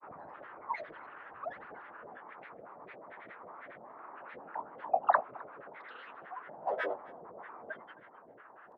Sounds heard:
bird vocalization and bird call and bird song, bird, wild animals, animal